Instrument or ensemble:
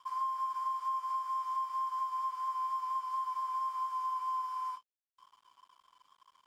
ocarina